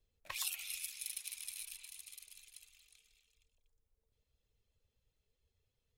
Little spring toy car 1
I took my little boy's toy car to the studio. So useful.
toy, wheel, car, spring, plastic